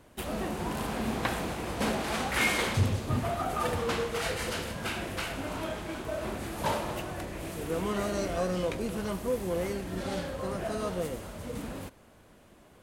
Mercado Central, Santiago de Chile, 11 de Agosto 2011. Cortando pescado.
Cutting fish in the market.